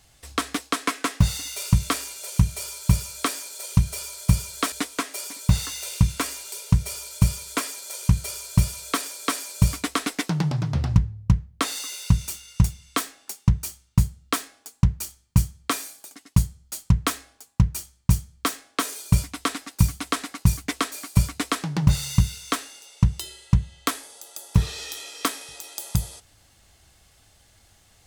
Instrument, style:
drum kit, rock